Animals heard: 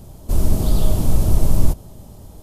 Red-eyed Vireo